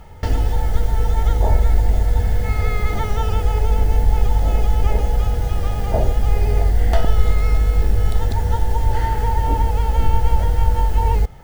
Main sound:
mosquito